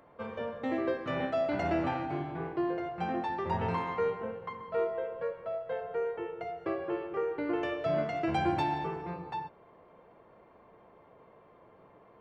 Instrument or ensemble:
solo piano